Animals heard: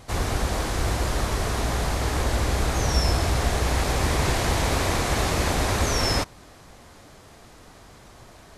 Red-winged Blackbird